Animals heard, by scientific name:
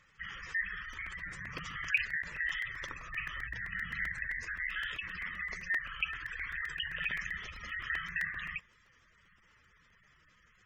Boana bischoffi, Scinax perereca, Sphaenorhynchus surdus